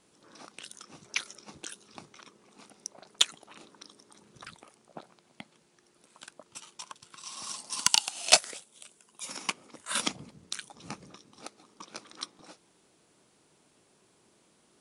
eat apple
Eating a very crunchy, juicy apple.